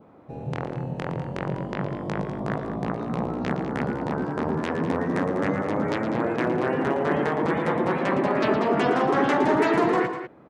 Machine Startup
An SFX I created for my game. I used 3ML Piano Editor and Adobe Audition (for the tone generator), and Audacity for editing.